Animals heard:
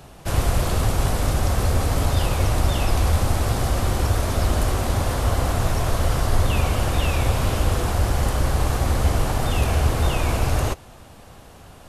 Tufted Titmouse